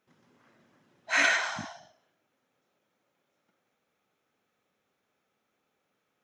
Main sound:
sigh